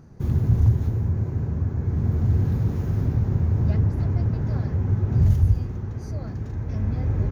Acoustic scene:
car